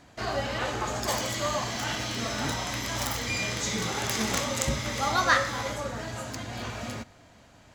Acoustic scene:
cafe